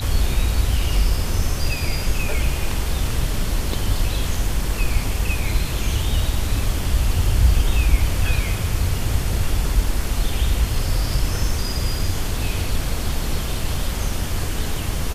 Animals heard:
Black-throated Green Warbler, Blue-headed Vireo, Eastern Wood pewee, Tufted Titmouse